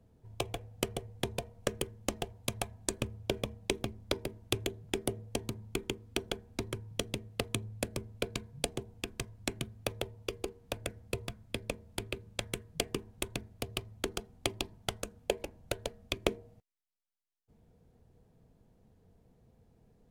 Pounding Tire fast
Hands hitting top of tire--like a horse running
pounding, bicycle, horse-running, fingers, whirr, wheel, spinning-wheel, spinning, hand, rhythm, bike